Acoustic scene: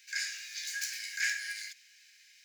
restaurant